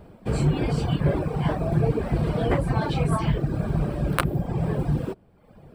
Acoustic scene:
subway